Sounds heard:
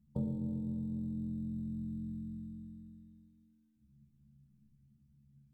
bass guitar, guitar, plucked string instrument, musical instrument, music